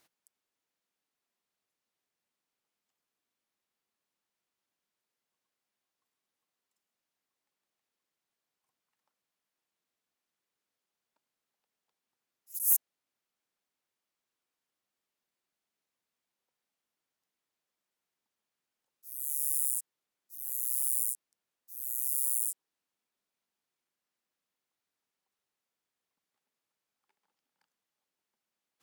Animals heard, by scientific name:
Uromenus rugosicollis